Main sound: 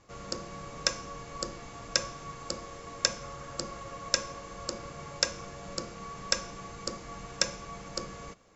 valve